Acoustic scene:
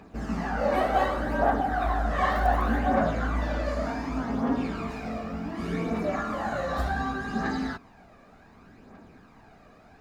crowded indoor